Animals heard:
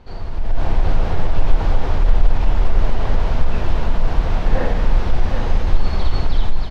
Black-throated Green Warbler, Eastern Wood pewee, Ovenbird